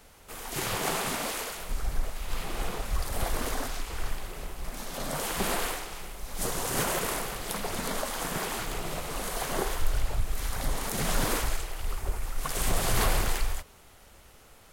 Waves in the bay
Recorder Tascam DR-05
Location Darss / Baltic Sea 2019
Water, Bodden, Wellen, Fjord